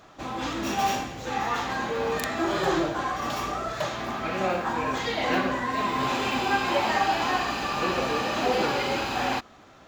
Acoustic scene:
cafe